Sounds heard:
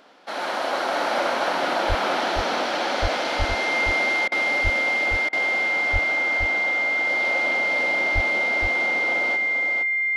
waves and surf, ocean, water